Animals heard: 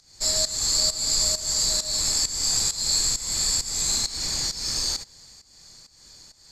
Tawny-bellied Screech-Owl